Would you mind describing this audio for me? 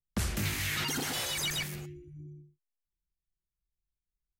Radio Imaging Element
Sound Design Studio for Animation, GroundBIRD, Sheffield.